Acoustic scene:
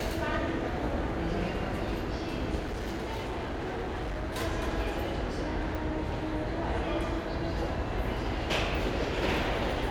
subway station